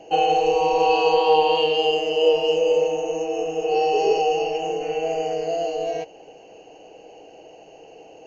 STUPID OOOOOOOOOHM CHOIR
stupid sound made by layering tracks of me saying "ooooooooooooohm" in Audacity. All with a, you guessed it, CA desktop microphone.